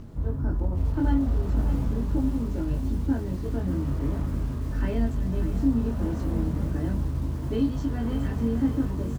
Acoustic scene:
car